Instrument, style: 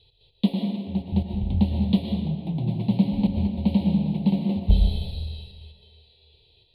drum kit, hiphop